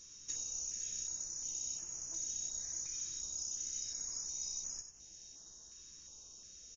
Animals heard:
Amazonian Trogon, Black-faced Antthrush, Gray-fronted Dove, Plumbeous Antbird, unidentified bird